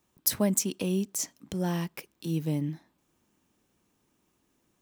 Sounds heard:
female speech and woman speaking, speech, human voice